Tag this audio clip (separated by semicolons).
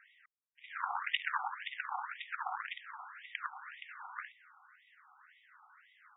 blowing; wind; windy